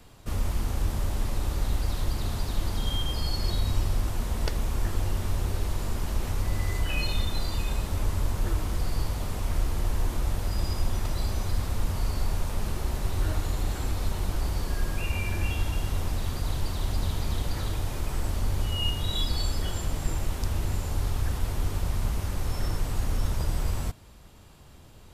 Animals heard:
Golden-crowned Kinglet, Hermit Thrush, Ovenbird, Pine Warbler